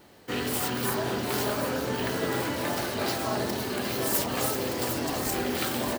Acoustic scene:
crowded indoor